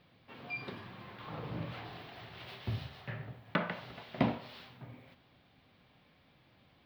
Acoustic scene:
elevator